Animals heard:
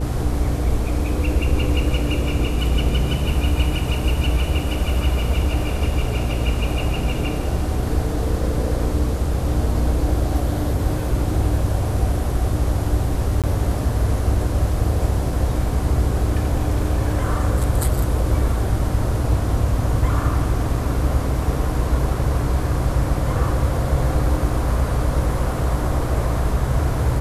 Northern Flicker, Red-bellied Woodpecker